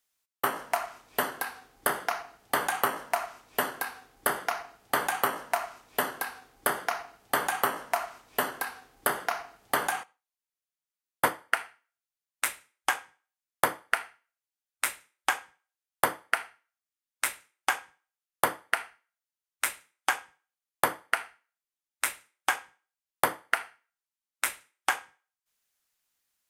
recordings of ping pong. a bit processed so you don`t have to look for "clean" areas.